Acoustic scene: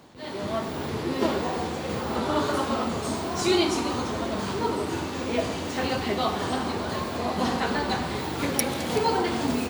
cafe